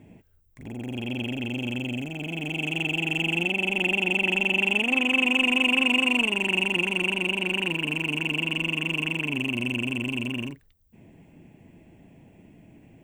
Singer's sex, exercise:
male, arpeggios